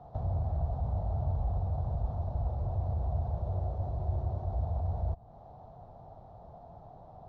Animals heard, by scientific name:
Magicicada cassini